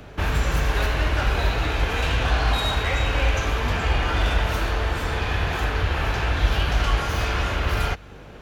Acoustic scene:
subway station